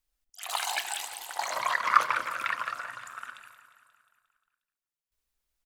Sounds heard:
liquid